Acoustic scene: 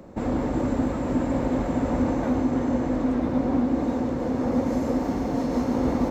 subway